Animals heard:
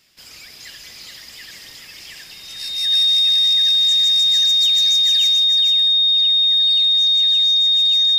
Black-backed Puffback, Cardinal Woodpecker, Tawny-flanked Prinia